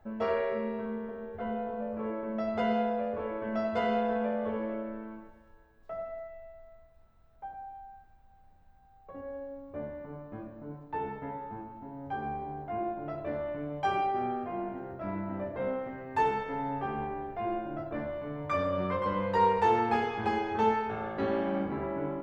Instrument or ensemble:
solo piano